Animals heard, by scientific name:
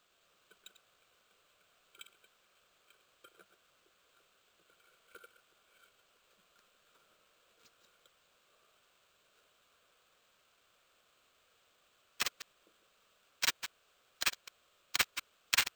Antaxius spinibrachius